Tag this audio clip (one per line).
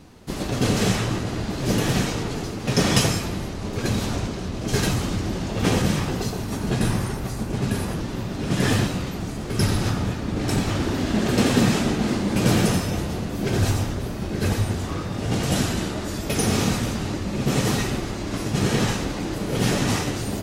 field
recording
Train